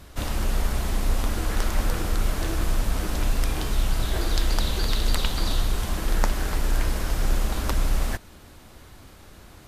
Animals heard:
Ovenbird